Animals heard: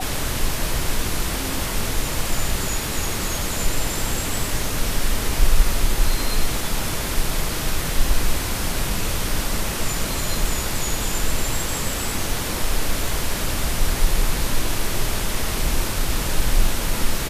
Golden-crowned Kinglet, Mountain Chickadee